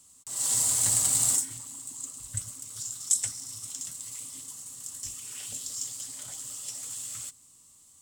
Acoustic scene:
kitchen